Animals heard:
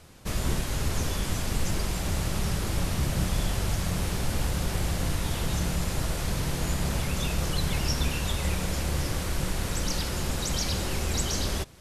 Buff-throated Saltator, Cabanis's Wren